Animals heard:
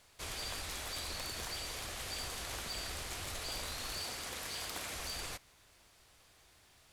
American Robin, Eastern Wood-Pewee